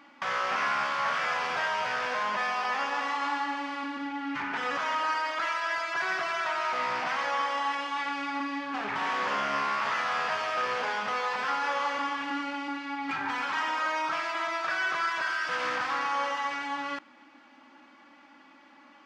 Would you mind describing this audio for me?
gibson guitar distorsion line